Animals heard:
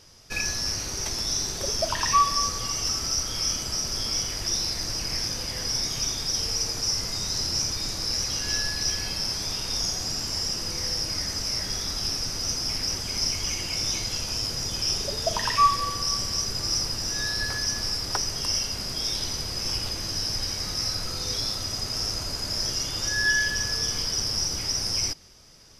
Black-throated Antbird, Blue-gray Saltator, Piratic Flycatcher, Russet-backed Oropendola, Undulated Tinamou, White-winged Becard, unidentified bird